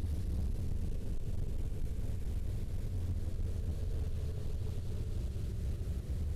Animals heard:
Red-winged Blackbird